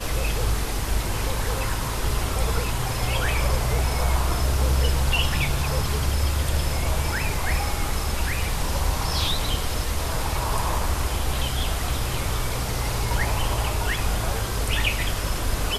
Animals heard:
Meyer's Parrot